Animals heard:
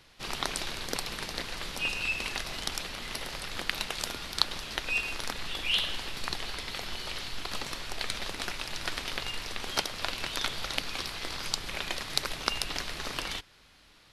Iiwi